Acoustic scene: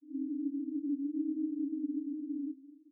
park